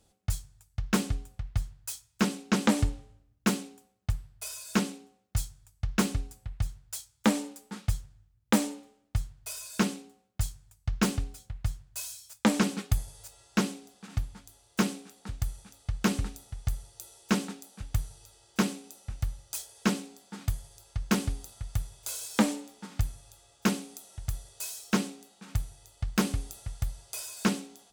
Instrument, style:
drum kit, funk